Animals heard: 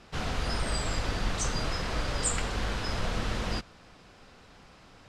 Rufous-capped Warbler